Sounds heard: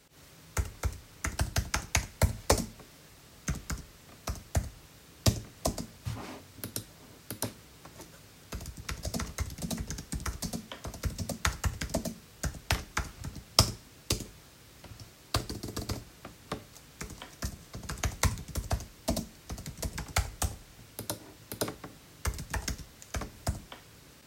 keyboard typing